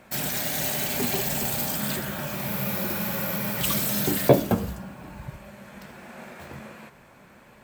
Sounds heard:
cutlery dishes, running water